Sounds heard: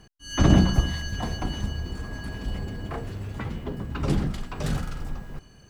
sliding door, door, domestic sounds and home sounds